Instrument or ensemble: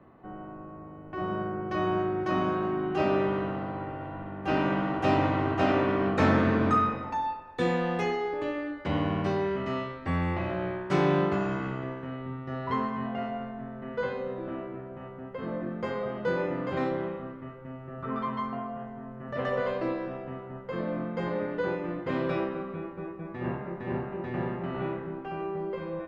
solo piano